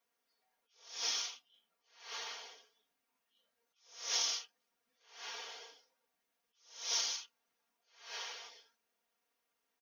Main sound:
sigh